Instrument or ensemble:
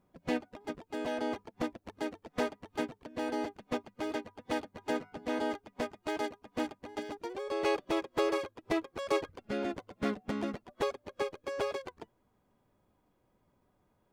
acoustic guitar